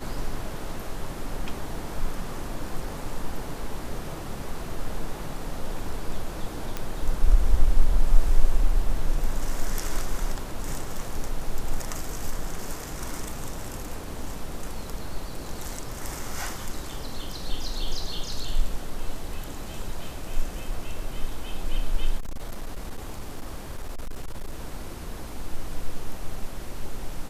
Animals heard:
Black-throated Blue Warbler, Ovenbird, Red-breasted Nuthatch